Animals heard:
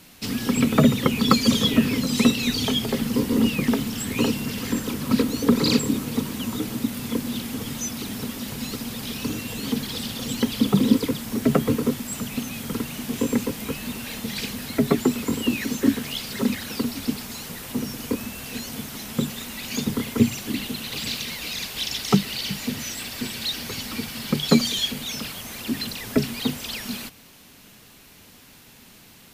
White-headed Buffalo-Weaver